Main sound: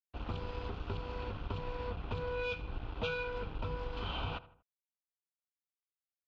slide rail